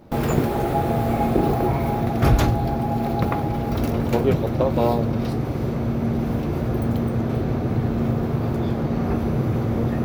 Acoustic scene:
subway